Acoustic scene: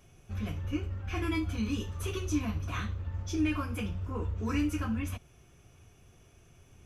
bus